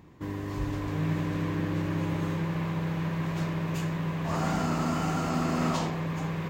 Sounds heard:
coffee machine, microwave